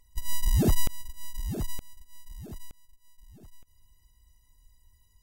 15. High buzz shares echochamber with spittly oscillation of bass.